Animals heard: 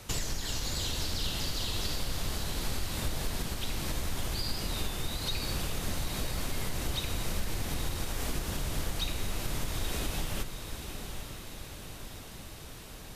American Robin, Black-and-white Warbler, Black-throated Blue Warbler, Eastern Wood pewee, Ovenbird